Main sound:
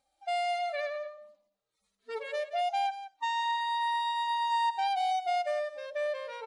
saxophone